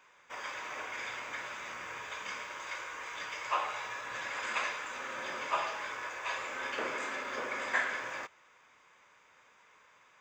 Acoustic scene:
subway